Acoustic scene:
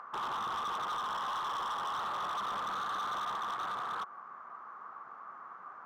car